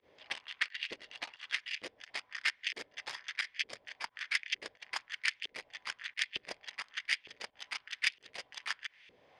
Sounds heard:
rattle